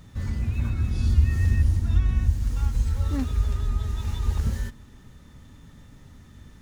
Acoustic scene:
car